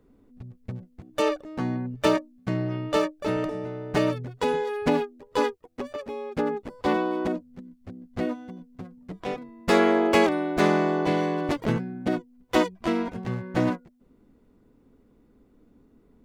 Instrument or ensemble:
acoustic guitar